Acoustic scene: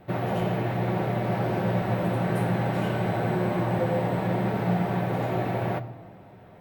elevator